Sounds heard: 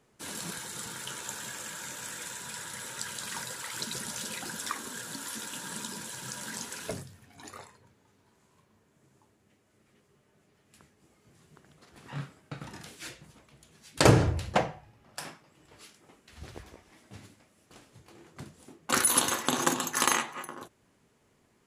door open close, footsteps, keychain, light switch, running water